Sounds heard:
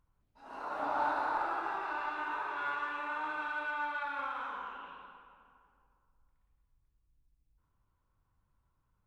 screaming, human voice